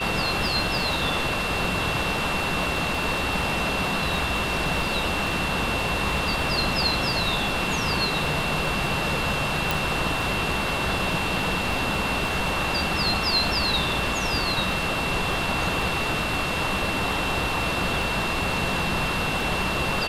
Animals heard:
Cabanis's Ground-Sparrow